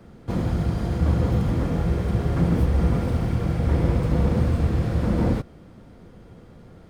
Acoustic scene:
subway